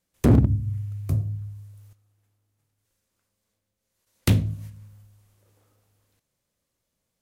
Punch a wall
Punch a bathroom wall recorded with tascam dr-05
hit, dr-05, fist, punch, punching, wall, slap, tascam, bathroom-wall, whip, hand, fight